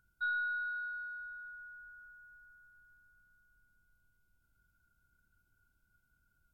The sound of a buzzer from a boardgame.
Recorded with the Fostex FR2LE recorder and the Rode NTG3 microphone.